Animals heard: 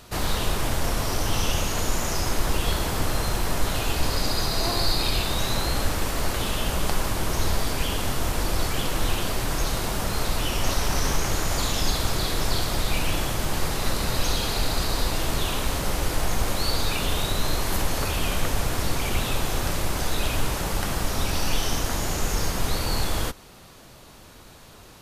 Eastern Wood pewee, Northern Parula, Ovenbird, Pine Warbler, Red-eyed Vireo